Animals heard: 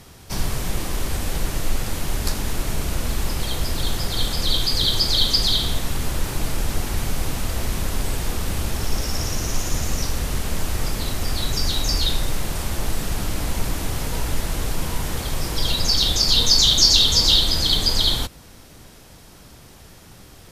Northern Parula, Ovenbird